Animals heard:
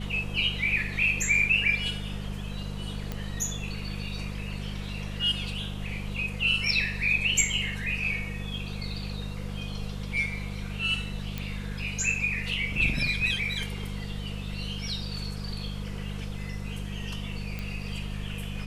Apapane, Iiwi, Red-billed Leiothrix